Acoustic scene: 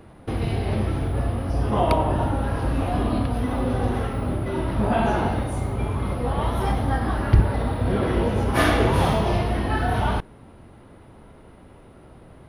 cafe